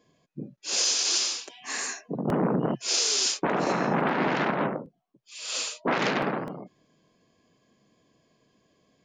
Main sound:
sniff